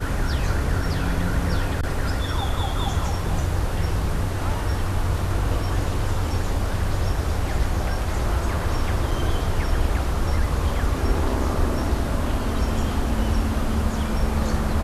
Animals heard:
Great-tailed Grackle